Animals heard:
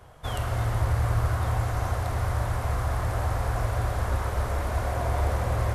Northern Cardinal